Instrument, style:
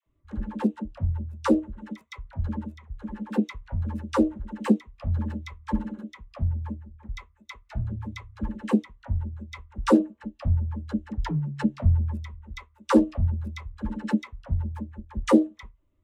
drum kit, latin